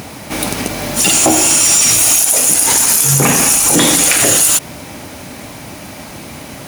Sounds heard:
footsteps, running water